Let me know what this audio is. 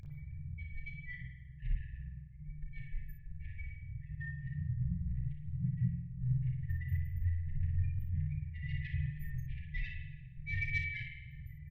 0102 Restroom music
Ambience music in a public restroom. Fan in the background for some moments.
20120118
field-recording, korea, music, restroom, seoul